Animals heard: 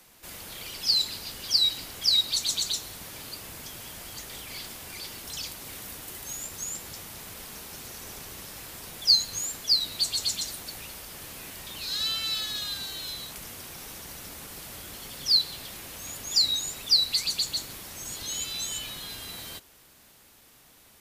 Rattling Cisticola, Red-cheeked Cordonbleu